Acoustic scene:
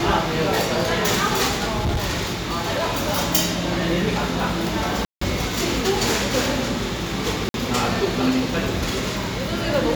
cafe